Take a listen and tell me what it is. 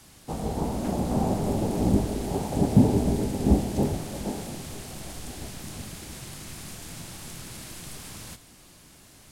Rain in the wood
Rain and electrical storm taken in an Italian wood with tascam dr40
Rain, wood